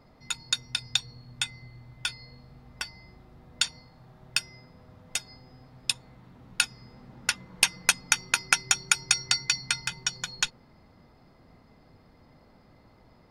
tin-can
The sound was created by smacking a metal fork against a sidewalk.
metal, tapping, tin, tin-can